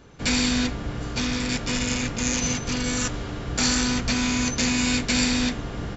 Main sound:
slide rail